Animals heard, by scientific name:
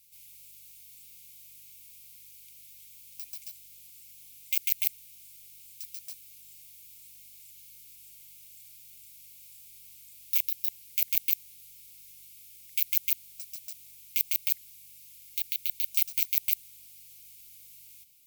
Poecilimon zimmeri